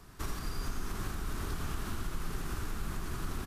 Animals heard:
Black-throated Green Warbler